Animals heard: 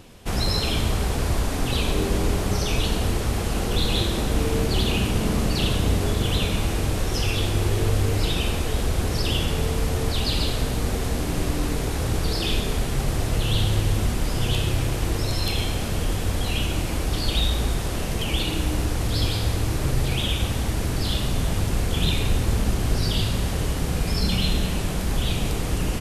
Red-eyed Vireo